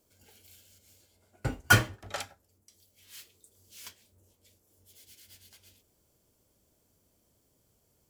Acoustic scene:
kitchen